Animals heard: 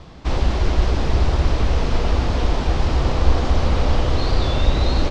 Eastern Wood pewee, Red-breasted Nuthatch